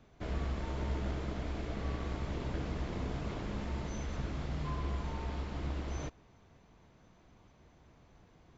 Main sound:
fan